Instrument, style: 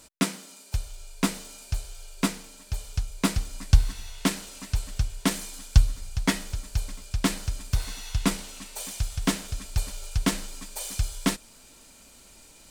drum kit, rock